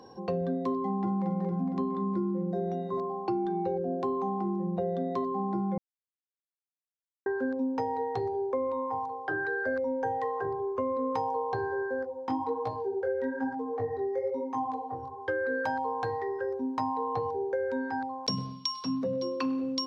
RMR Morphagene Reels 122220 Mallet Flux 01 80 BPM
A collection of 80 BPM samples for Morphagene using Native Instruments Mallet Flux.